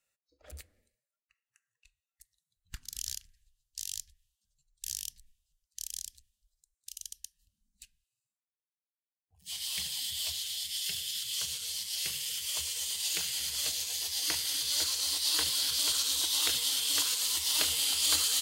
A clockwork Stegasaurus toy being wound with a key and walking across a desk.
clockwork, desk, mechanical-toy, mechanism, stegasaurus, toy, walk, wind, wind-up